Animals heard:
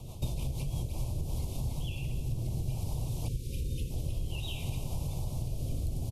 Great Crested Flycatcher, Yellow-throated Vireo